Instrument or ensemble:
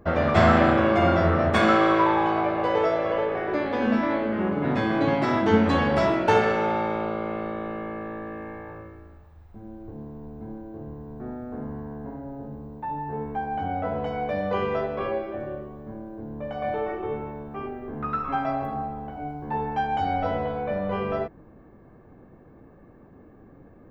solo piano